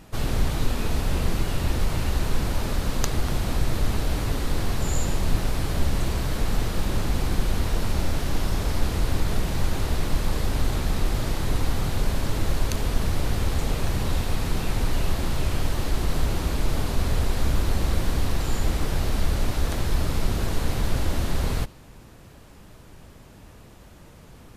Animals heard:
Black-throated Green Warbler, Brown Creeper, Scarlet Tanager